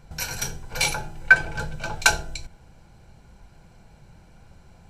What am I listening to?
mono field recording made using a homemade mic
in a machine shop, sounds like filename--metal buffing machine
field-recording, machine, metallic, percussion